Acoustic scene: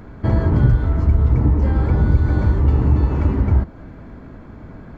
car